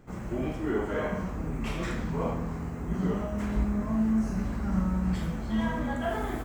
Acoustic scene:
restaurant